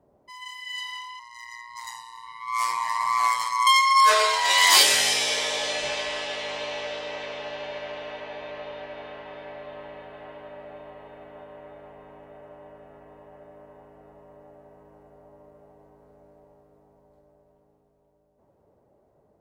ride 22" squeak with drum stick
This sound is generated by holding the drum stick as a pencil and "writing" on a 22" zildjian ride cymbal, I love it.
flat, hi, squeak, rechinar, creak, terror, rechinido, squeaking, squeaky, sharp